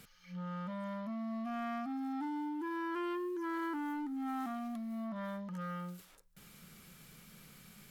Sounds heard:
wind instrument and woodwind instrument, musical instrument, music